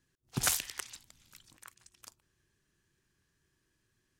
Fleshy Impale Bone Break with Gut Dropping
Took some sounds from a fruit and veggie session in class and built this little SFX.
blood, bone, bones, break, crack, crunch, effects, flesh, gore, horror, horror-effects, horror-fx, leg, limbs, squelch, torso